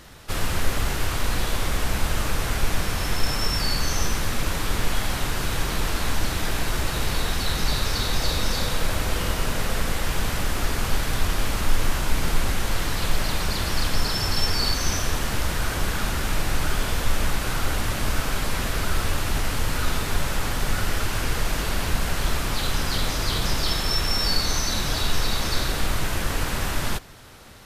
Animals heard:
American Crow, Black-throated Green Warbler, Ovenbird